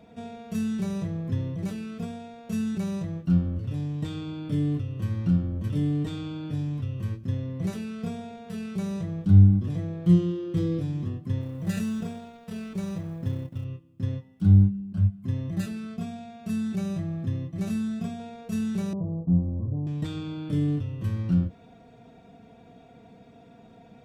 Boogie Guitar loop
The single track of one of the guitar loops that I played.
loop, Guitar, Boogie